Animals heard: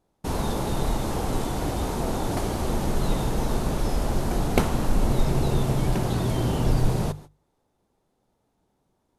Red-winged Blackbird